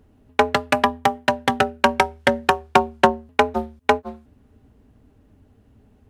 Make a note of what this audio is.
Pipe-Drum
Recorded plastic sectioned pipe unfolding. Nice rhythmic percussion.
percussion, pipe, pipe-sound, plastic, plastic-pipie-sound, rythm